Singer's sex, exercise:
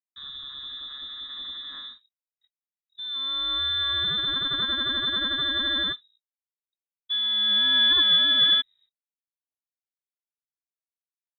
male, long tones